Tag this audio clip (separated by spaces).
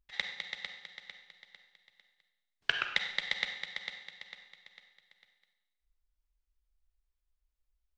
dots message messenger texting three typing writing